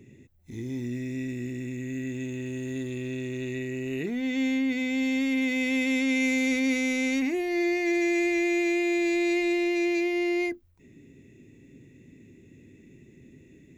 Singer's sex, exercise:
male, long tones